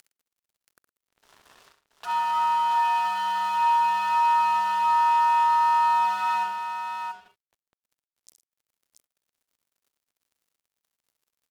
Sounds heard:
wind instrument and woodwind instrument, musical instrument, music